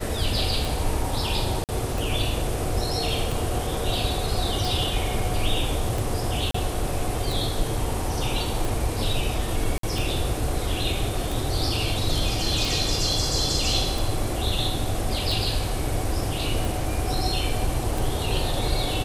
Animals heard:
Ovenbird, Red-eyed Vireo, Veery